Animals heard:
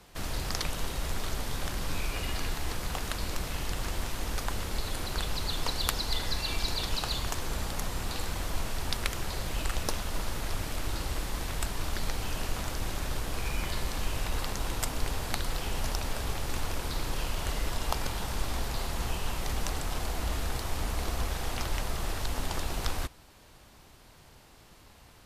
Blackburnian Warbler, Ovenbird, Scarlet Tanager, Wood Thrush